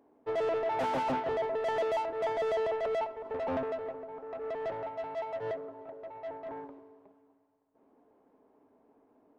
Sounds produced tapping with my finger nail on the strings of an electric guitar, with lots of distortion applied. Recording was done with an Edirol UA25 audio interface.
anger, distortion, guitar, strings